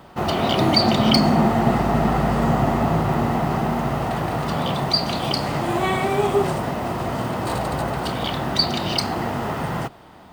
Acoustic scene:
residential area